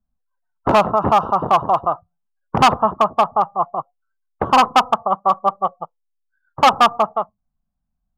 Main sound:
laughter